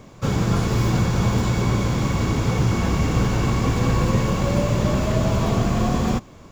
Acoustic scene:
subway